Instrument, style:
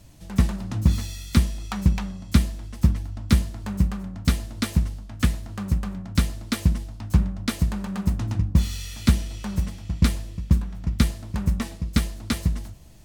drum kit, rock